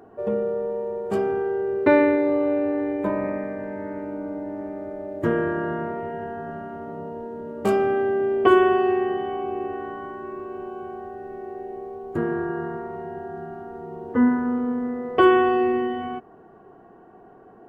prepared piano impro 1
Excerpt from an improvisation with a prepared piano, recorded with an Audio-Technica AT2020.
prepared, ambiance, improvisation, piano